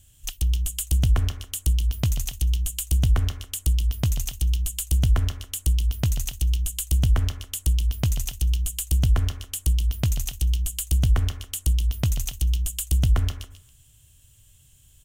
Loop created in NI Reaktor
loop, reaktor, glitch